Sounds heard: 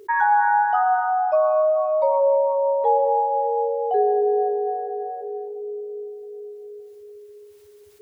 mallet percussion, percussion, musical instrument, music